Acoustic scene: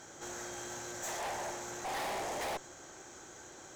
subway